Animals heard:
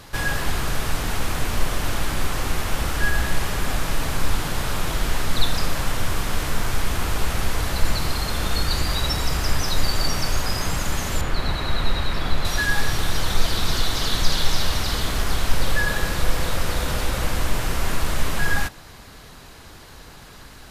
Blue Jay, Ovenbird, Winter Wren